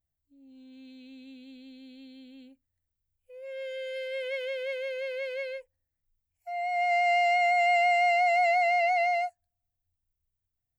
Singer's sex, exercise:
female, long tones